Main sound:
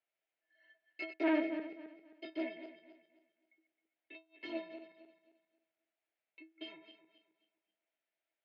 throat clearing